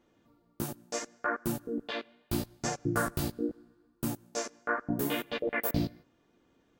Even more synth stuff
awesome, loops, sounds, synthesizer